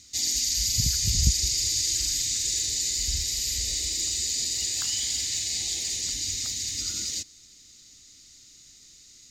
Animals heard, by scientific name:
Psaltoda claripennis